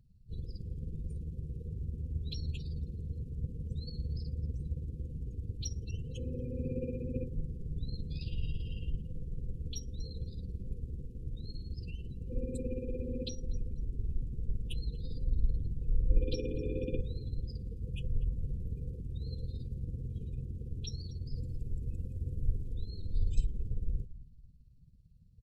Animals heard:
Common Grackle, Eastern Phoebe, Red-winged Blackbird, unidentified bird